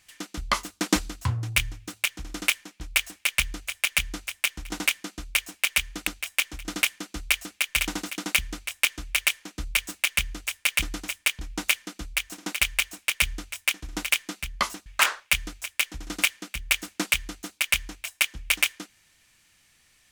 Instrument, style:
drum kit, neworleans